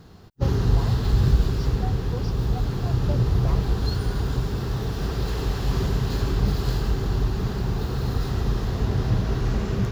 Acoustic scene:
car